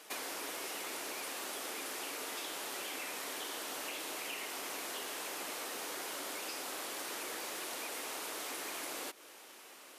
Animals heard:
Black-headed Grosbeak